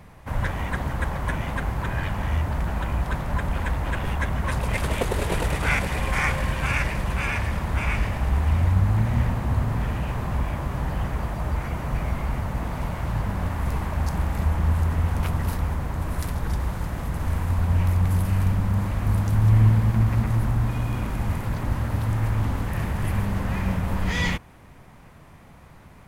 Maksimir pond
ducks flying at night over the pond in MaKsimir Park, Zagreb, Croatia, march 2012